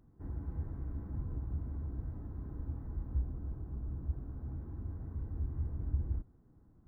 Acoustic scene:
car